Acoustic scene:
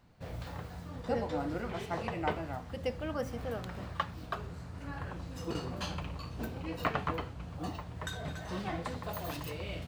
restaurant